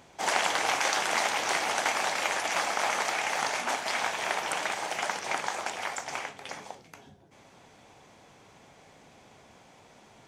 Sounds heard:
applause, crowd, human group actions